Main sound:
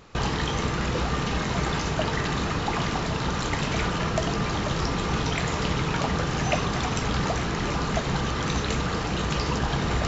pump